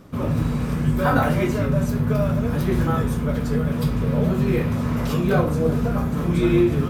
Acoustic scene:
crowded indoor